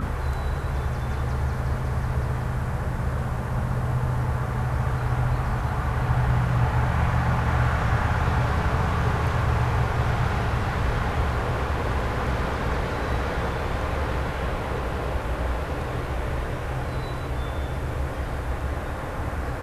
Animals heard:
Black-capped Chickadee